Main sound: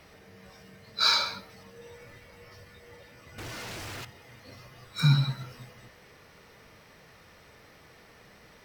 sigh